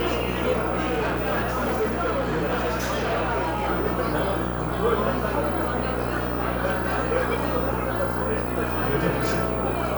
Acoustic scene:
crowded indoor